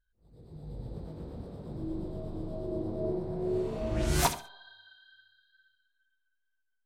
Dark Teleport
Dark energy pulses as a group of baddies disappear.
Sources:
weapWeappear
tongue-mouth-pop-7
magic, spell, teleport, portal, DnD